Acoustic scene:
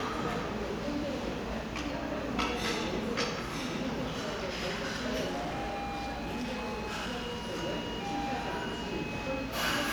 restaurant